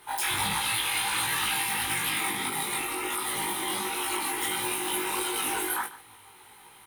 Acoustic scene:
restroom